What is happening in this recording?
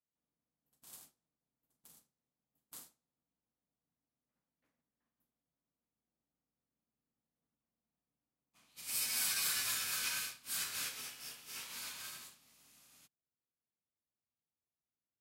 Recorded with a Tascam DR-05. Some really kewl welding sounds.